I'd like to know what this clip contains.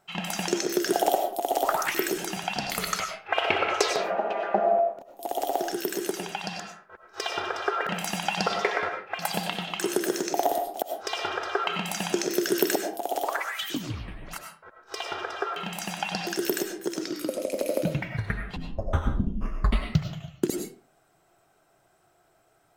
Perc 01 Resamp 124bpm
I created these glitchy percussive noises for a tune I was working on. It was created using Ableton Live.
glitch, manipulation, re-pitch, fx, percussion